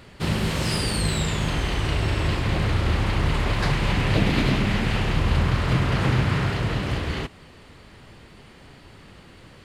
Truck stop2
A truck pulls out of a truck stop at a steel mill after leaving the weighbridge.
This truck also moves from right to left.
Sound professionals SP-TFB2s into Zoom H4N Pro.
drive, stop, noise, passing-by, stopping, car, engine, truck